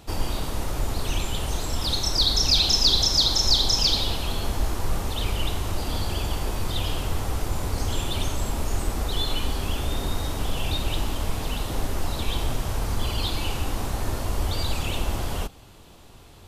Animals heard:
Black-throated Green Warbler, Blackburnian Warbler, Eastern Wood pewee, Ovenbird, Red-eyed Vireo